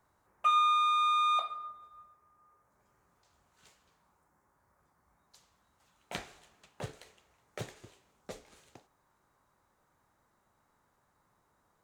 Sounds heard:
bell ringing, footsteps